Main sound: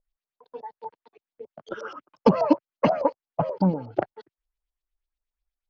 cough